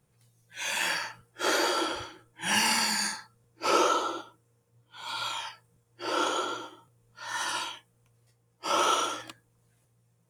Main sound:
sigh